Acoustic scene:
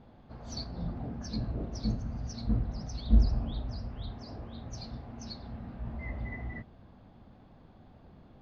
park